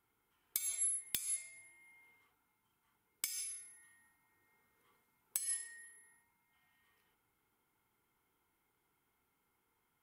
Sword hits
Made with a table knife and a dagger
blade, clash, combat, dagger, duel, fight, katana, knife, knight, medieval, metal, slash, sword, swordfight